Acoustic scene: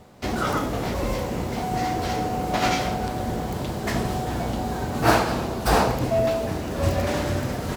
restaurant